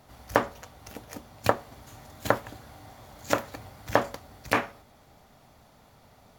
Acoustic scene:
kitchen